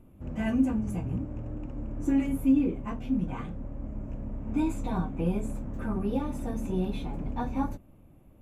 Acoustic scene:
bus